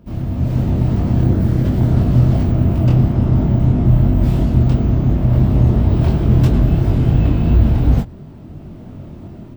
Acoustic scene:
bus